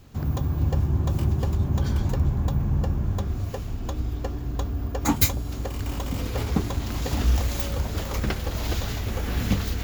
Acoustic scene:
bus